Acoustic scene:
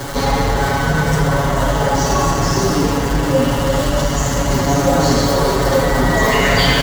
subway station